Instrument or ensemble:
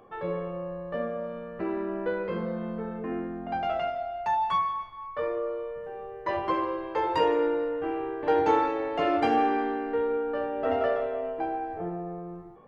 solo piano